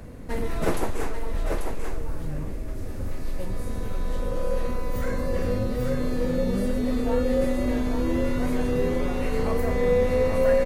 On board the U6 travelling towards Tegel. The usual sounds, recorded with the build in microphones of an R-09HR recorder.